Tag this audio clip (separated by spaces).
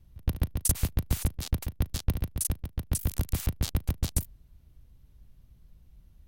electronic noise